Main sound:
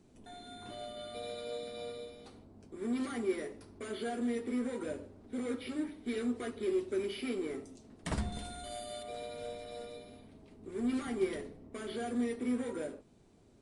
fire alarm